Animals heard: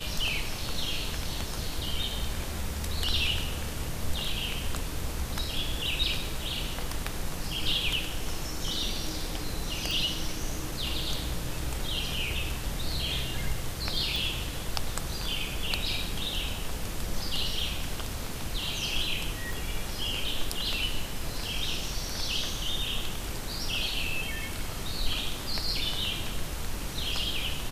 Black-throated Blue Warbler, Chestnut-sided Warbler, Ovenbird, Red-eyed Vireo, Wood Thrush